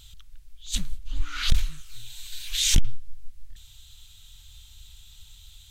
Energy pass/swoosh
An energy effect inspired by anime Fate/Zero or Fate/Stay Night series.
anime, energy, explosion, fate, impact, laser, magic, spell, swoosh, teleport, woosh